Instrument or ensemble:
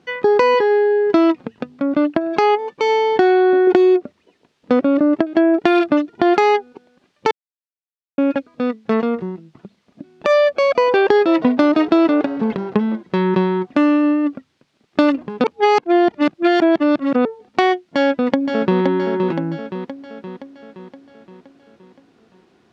acoustic guitar